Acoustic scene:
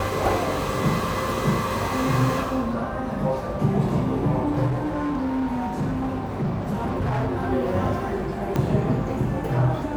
cafe